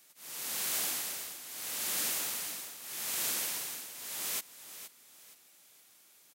Independent channel stereo white noise created with Cool Edit 96. Envelope effect applied to make a nice neat graphic.